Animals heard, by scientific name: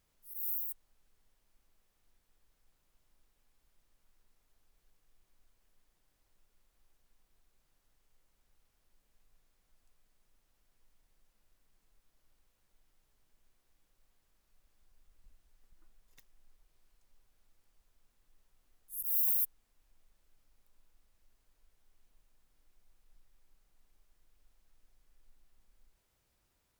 Eupholidoptera forcipata